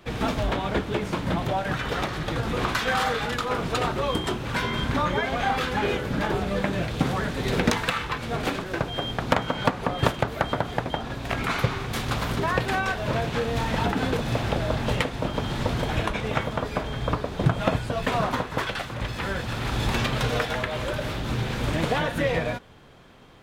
RESTAURANT KITCHEN IS BUSY
Recorded in a busy restaurant kitchen in the USA.
KITCHEN, USA, CHEF, RESTAURANT